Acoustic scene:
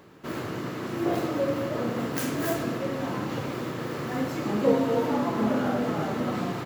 crowded indoor